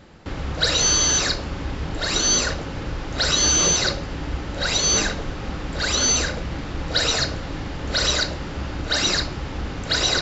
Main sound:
slide rail